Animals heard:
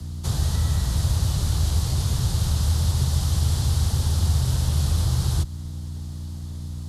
unidentified bird